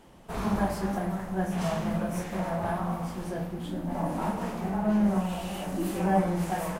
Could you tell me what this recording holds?
17.03.2016: around 15.20. Ambience from the medical center in Bydgoszcz (Poland). Recording made by my student Joanna Janiszewska.
waiting-room, fieldrecording, waiting, chatting, outpatient-clinic, Bydgoszcz, medical-center, Pozna, ambience, NFZ